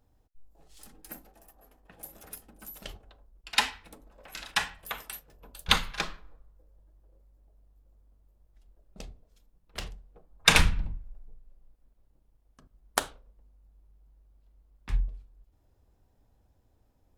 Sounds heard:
door open close, footsteps, keychain, light switch